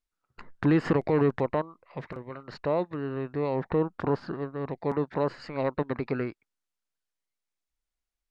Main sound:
laughter